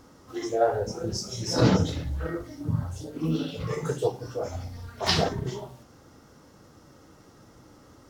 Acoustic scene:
crowded indoor